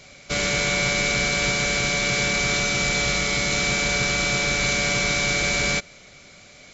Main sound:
pump